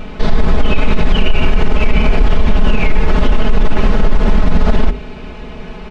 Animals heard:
American Robin, Ovenbird, Red-eyed Vireo, Veery